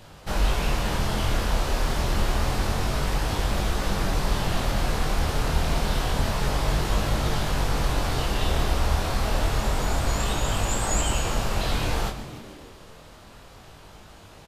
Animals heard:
Black-and-white Warbler, Red-eyed Vireo, Scarlet Tanager